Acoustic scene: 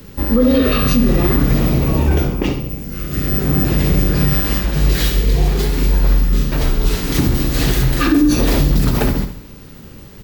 elevator